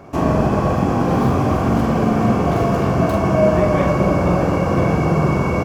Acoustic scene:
subway